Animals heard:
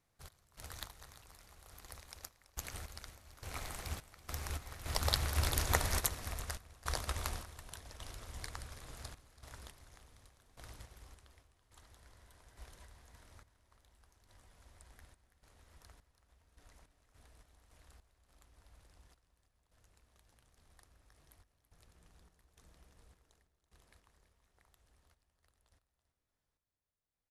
Pileated Woodpecker